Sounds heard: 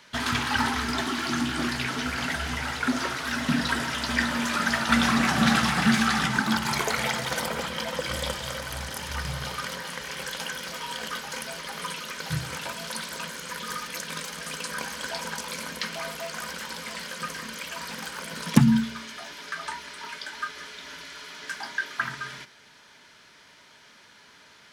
door open close, toilet flushing